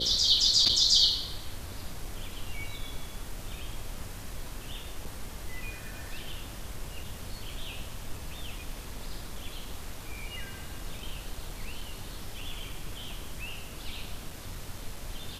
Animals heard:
Ovenbird, Red-eyed Vireo, Tufted Titmouse, Wood Thrush